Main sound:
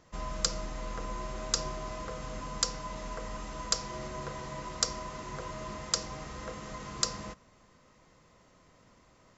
valve